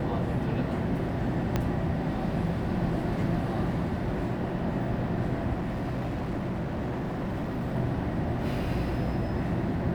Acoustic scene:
bus